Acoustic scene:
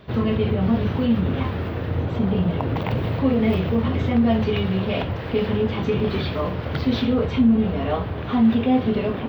bus